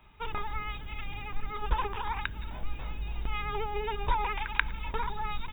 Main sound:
mosquito